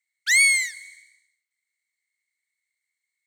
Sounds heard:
animal